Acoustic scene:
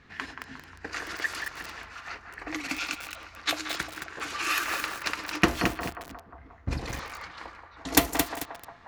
kitchen